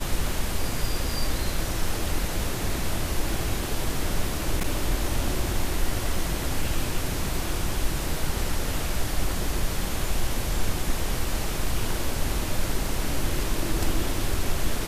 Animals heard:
Black-throated Green Warbler